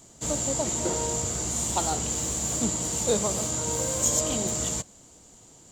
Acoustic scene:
cafe